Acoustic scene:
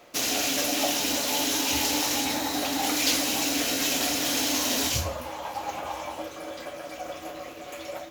restroom